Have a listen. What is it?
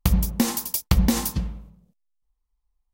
eardigi drums 17
This drum loop is part of a mini pack of acoustic dnb drums
bass, beat, break, jungle, loop, percs, rhythm